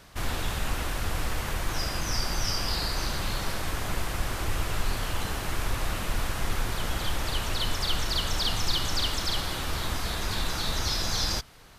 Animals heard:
Louisiana Waterthrush, Ovenbird, Red-eyed Vireo